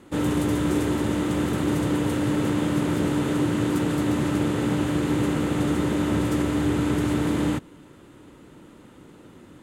Airplane cabin ambience / atmosphere Airbus A330-300